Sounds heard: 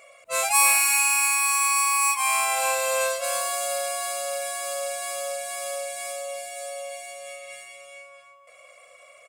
harmonica, musical instrument, music